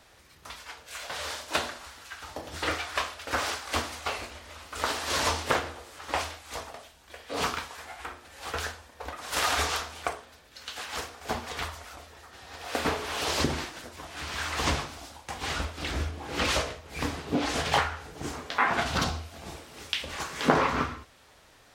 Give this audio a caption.
Sounds of putting on a wetsuit with extra squeaks and rubs to get different sounds out of it.